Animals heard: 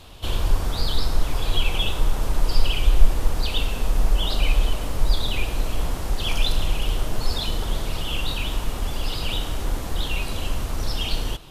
Black-throated Green Warbler, Red-eyed Vireo